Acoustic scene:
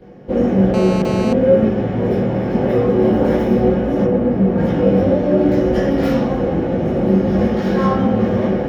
cafe